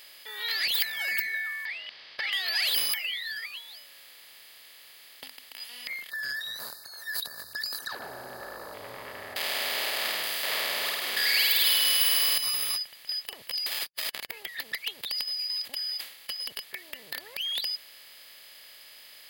Glitched Oscillations 6
Various high pitched oscillation sounds and glitches for sampling.
Made with Clavia Nord Modular.
[original filename] 2010 - Bodies.
electronic, electricity, digital, robot